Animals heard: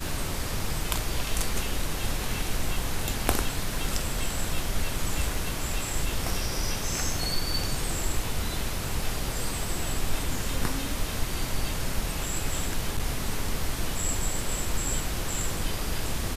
Black-throated Green Warbler, Golden-crowned Kinglet, Red-breasted Nuthatch